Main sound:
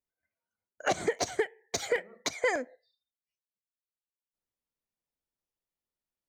cough